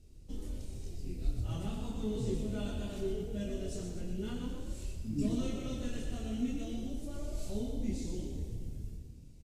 cave.large.hall
guide speaking to tourists inside a large cave hall. Echoes. Some murmuring in the backgroud /guia hablando a turistas en una sala grande de la cueva de Aracena. Ecos. Fondo con algunos murmullos.